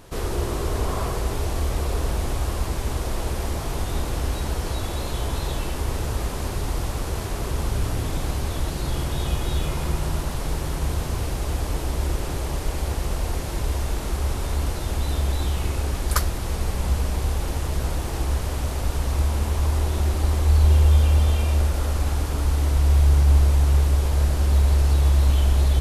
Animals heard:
Veery